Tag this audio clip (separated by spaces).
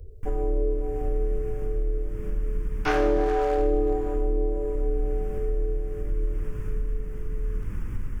big-ben large-bell 2-bell-strikes tollbell two-bell-strikes two-oclock